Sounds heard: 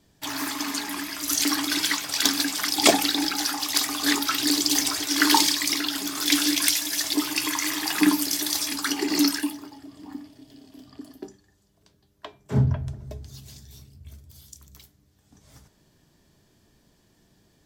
running water